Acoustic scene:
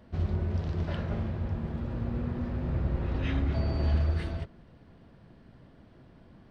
bus